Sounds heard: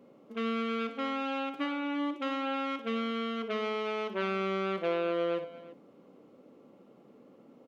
wind instrument and woodwind instrument, musical instrument, music